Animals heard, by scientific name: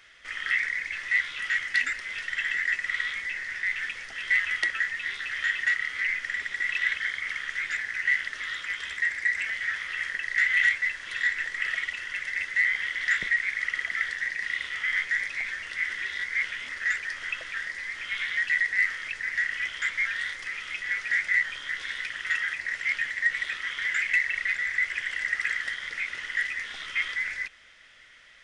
Boana bischoffi, Leptodactylus latrans, Scinax perereca, Sphaenorhynchus surdus